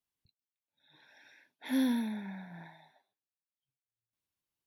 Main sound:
sigh